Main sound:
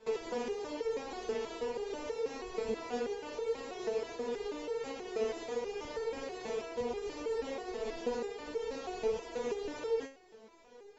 fan